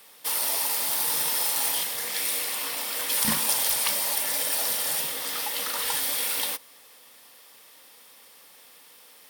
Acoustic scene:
restroom